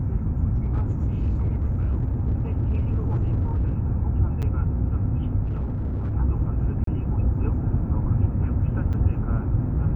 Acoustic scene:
car